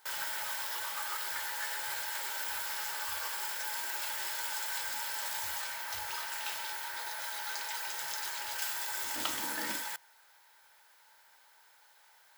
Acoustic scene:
restroom